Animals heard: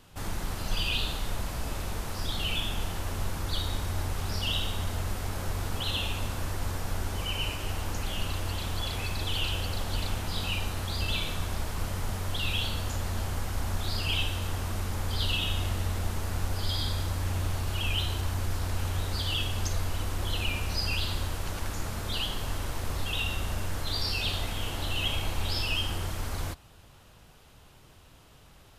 Ovenbird, Red-eyed Vireo, Scarlet Tanager